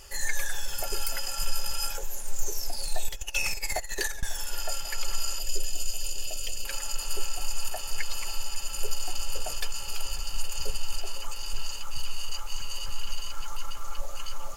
Appliances - Fridge - Portable
Portable fridge hum, turn off, hiss.
appliance, kitchen, cooler, hiss, fridge, refrigerator, hum